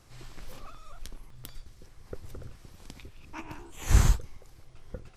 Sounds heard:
hiss